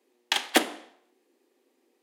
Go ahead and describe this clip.
wood door closes